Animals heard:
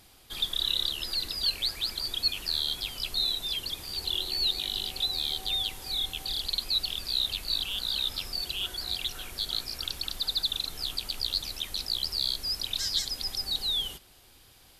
Erckel's Francolin, Eurasian Skylark, Hawaii Amakihi